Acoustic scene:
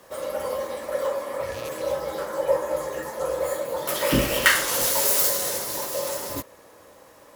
restroom